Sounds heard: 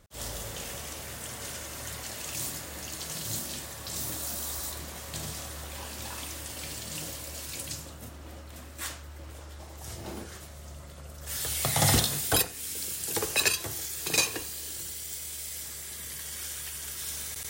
cutlery dishes, running water, wardrobe drawer open close